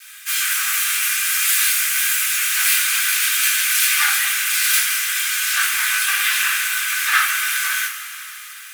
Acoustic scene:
bus